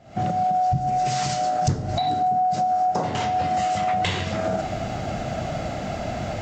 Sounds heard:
bell ringing, footsteps